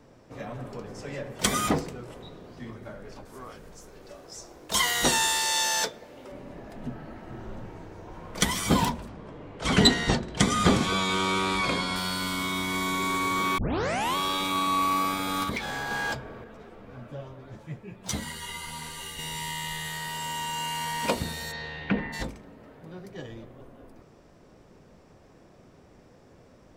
Servo noises
Recorded on Marantz PMD661 with Rode NTG-2
While working on a project I saw a man operating a machine with tank-treads designed for lifting wheelchairs up and down stairs. I took him aside and asked if I could record the internal motors and servos working.